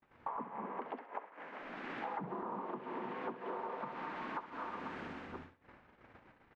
Depth Charges Kaboom SFX
Recording of me flipping an electric switch in the bathroom, when I pitched down & went on to process it with weirdo effects, sounded off an explosion like that of a depth charge.
ableton, charge, deep, depth, dive, explosion, foley, impact, processed, recording, soundeffect, soundscape, switch, underwater